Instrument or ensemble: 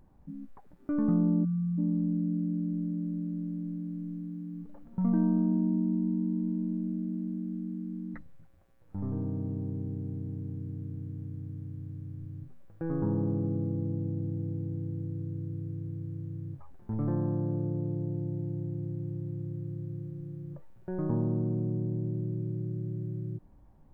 electric guitar